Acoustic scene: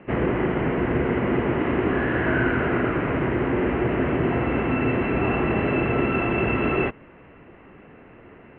subway station